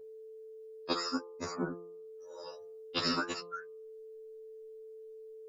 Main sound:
cough